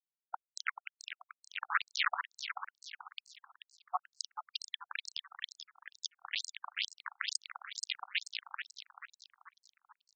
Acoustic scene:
crowded indoor